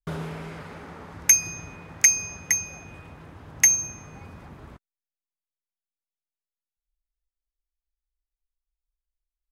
bike bell on the street